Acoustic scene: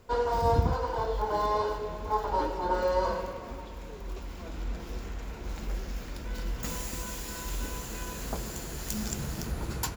subway station